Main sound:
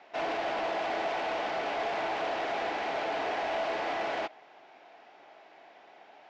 fan